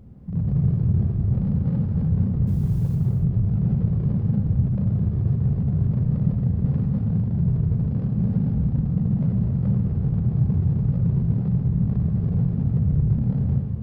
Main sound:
airplane